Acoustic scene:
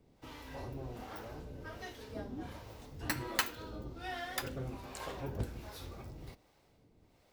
restaurant